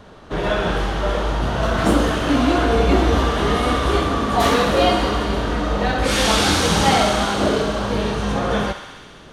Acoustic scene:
cafe